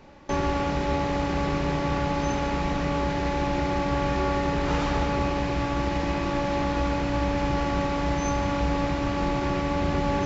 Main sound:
fan